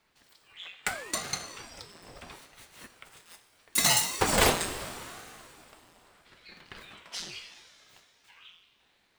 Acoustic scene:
kitchen